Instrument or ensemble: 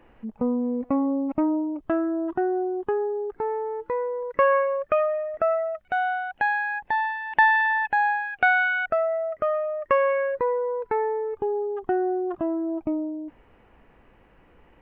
electric guitar